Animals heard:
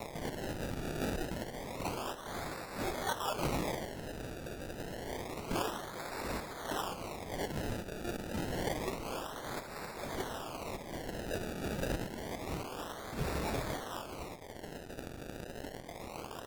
Black-capped Chickadee, Black-throated Green Warbler, Eastern Wood pewee, Red-eyed Vireo, Unknown Mammal